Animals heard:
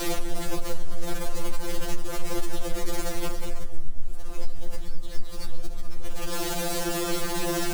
Hawaii Amakihi